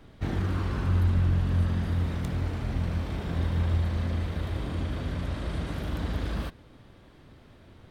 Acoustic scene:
street